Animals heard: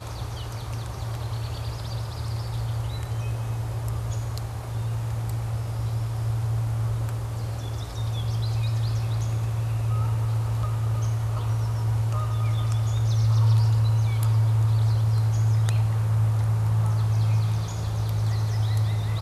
American Goldfinch, Canada Goose, Downy Woodpecker, Gray Catbird, Swamp Sparrow, White-breasted Nuthatch